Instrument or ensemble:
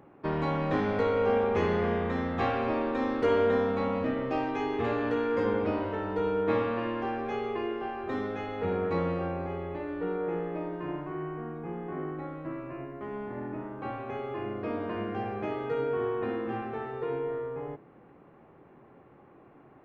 solo piano